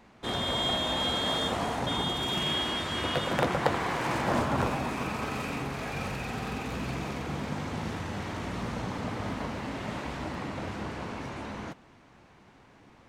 Loud city ambient 01
ambience, Budapest, car, cars, city, field-recording, horn, noise, street, traffic